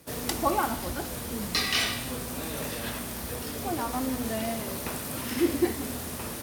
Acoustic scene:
restaurant